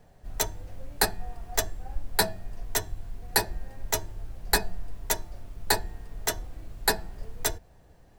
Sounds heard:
clock, mechanisms